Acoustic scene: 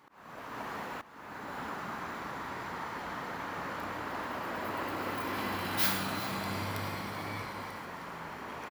street